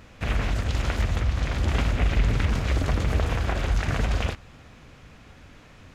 A stitched-together simulation of a landslide sound effect. Made by layering recordings of rocks tumbling at different speeds.
landslide, rocks, tumble